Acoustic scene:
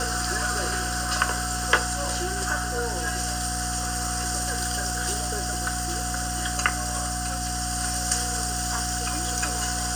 restaurant